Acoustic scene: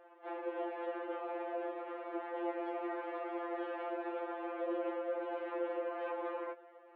bus